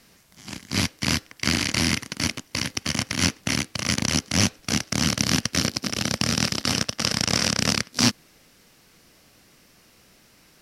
Creepy Shoe Sound